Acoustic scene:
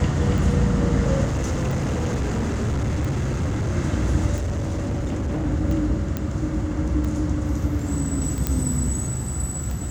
bus